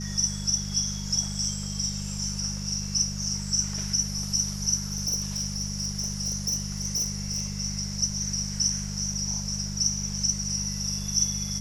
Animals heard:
Amazonian Grosbeak, Black-faced Antthrush, Plumbeous Antbird, Thrush-like Wren